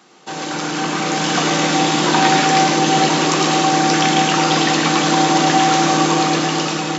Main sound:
pump